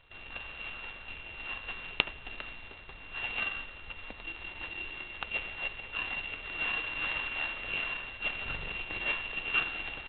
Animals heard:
Apapane, Iiwi